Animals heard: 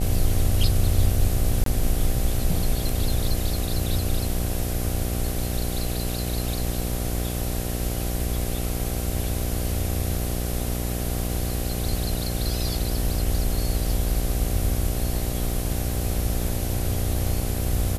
Hawaii Amakihi, House Finch